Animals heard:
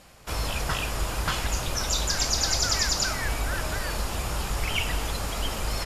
Variable Sunbird, Yellow-bellied Greenbul